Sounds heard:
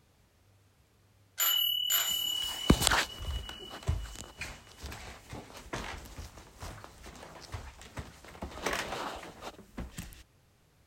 bell ringing, footsteps